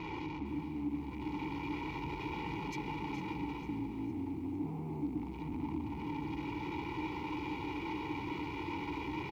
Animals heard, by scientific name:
Leptophyes albovittata